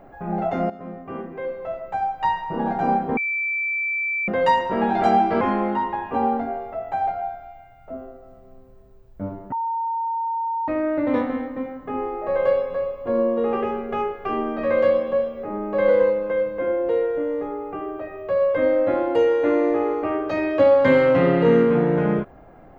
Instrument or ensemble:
solo piano